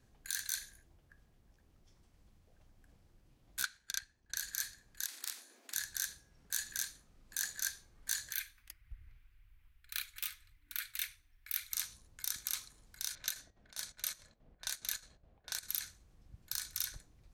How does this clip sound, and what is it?
Cricket sound made with a bike ring.